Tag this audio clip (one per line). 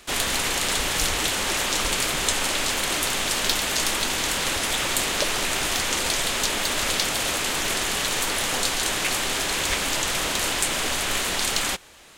Nature
Loop
Rain